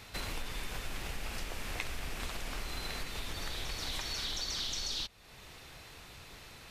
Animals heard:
Black-capped Chickadee, Ovenbird